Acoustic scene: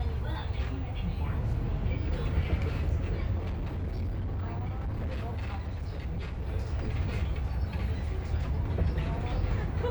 bus